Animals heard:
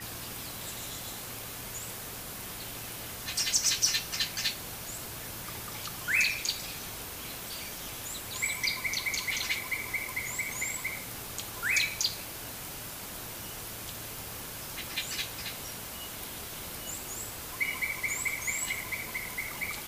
Brown Babbler, Red-cheeked Cordonbleu, Slate-colored Boubou, Tawny-flanked Prinia